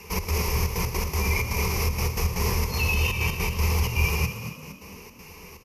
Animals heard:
Baltimore Oriole, Wood Thrush